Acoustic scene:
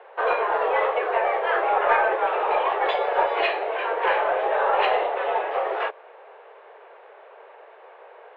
restaurant